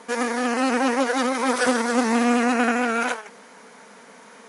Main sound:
insect buzz